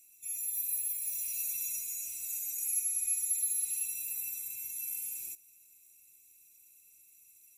Fairy sound
This is a seamless loop that sounds like "magic energy" it was made from chimes sounds and Paulstretch filter